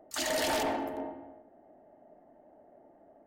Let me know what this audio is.
SICARD Tristan 2014 2015 SmallPeeInBigHangar
Made with water falling in toilets.
I puted a reverb effect.
Hangar, Toilets, Water-falling